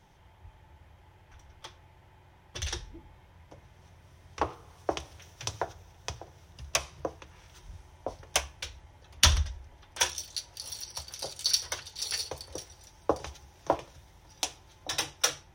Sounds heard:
door open close, footsteps, keychain, light switch